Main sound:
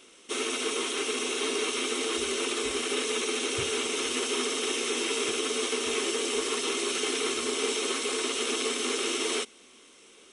vacuum cleaner